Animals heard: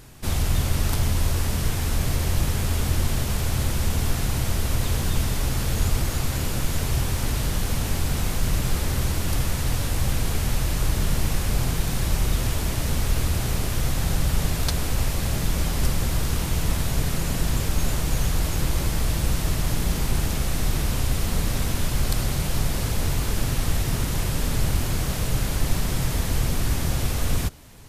Black-and-white Warbler